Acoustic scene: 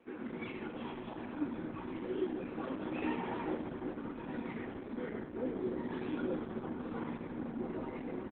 park